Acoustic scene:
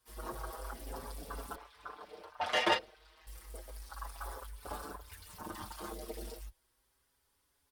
kitchen